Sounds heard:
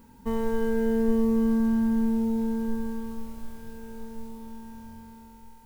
piano, keyboard (musical), musical instrument, music